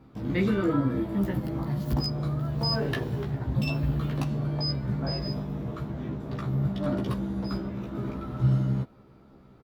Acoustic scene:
cafe